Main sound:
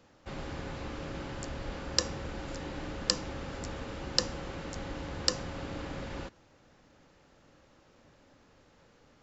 valve